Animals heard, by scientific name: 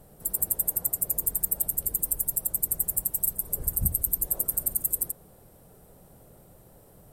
Tettigettalna argentata